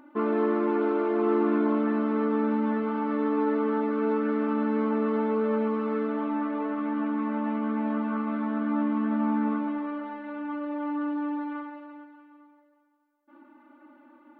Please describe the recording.
stronger than the dark itself
Ambient pad for a musical soundscape for a production of Antigone
ambient, drone, musical, pad, soundscape